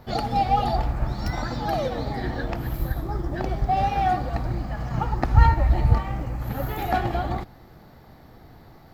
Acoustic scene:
park